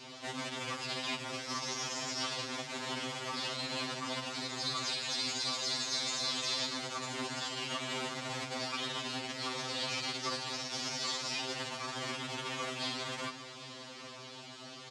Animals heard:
Black-throated Green Warbler, Blackburnian Warbler, Northern Parula, Ovenbird, Red-eyed Vireo, Unknown Mammal